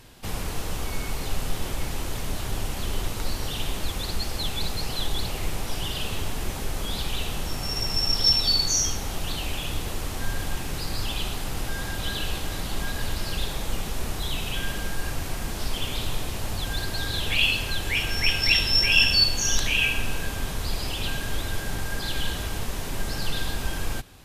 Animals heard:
Black-throated Green Warbler, Blue Jay, Common Yellowthroat, Great Crested Flycatcher, Red-eyed Vireo